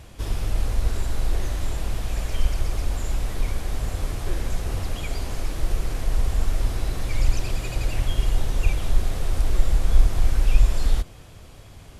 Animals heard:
American Robin, Gray Catbird